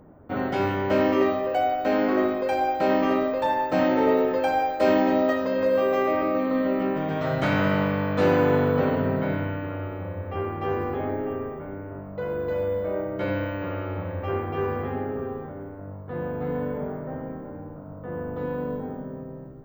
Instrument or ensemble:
solo piano